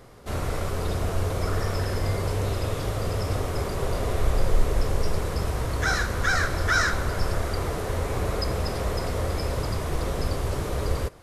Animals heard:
American Crow, Red-bellied Woodpecker